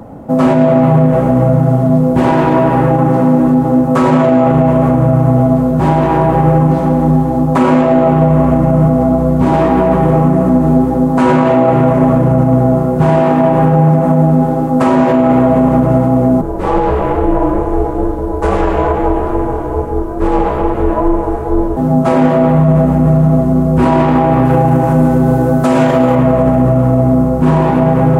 St. Petersglocke.
This is the largest bell of kolner dom, in germany,videotaped and edited to make it sound(record it the video myself with a blackberry phone!)
bell, cologne, glocke